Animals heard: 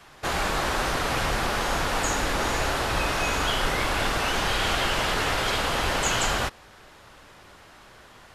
Rufous-capped Warbler